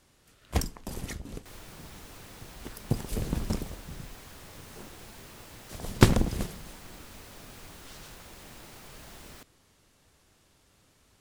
secuencia de hacer la maleta. make the suitcase secuence
clothes, maleta, meter, metiendo, ropa, secuencia, suitcase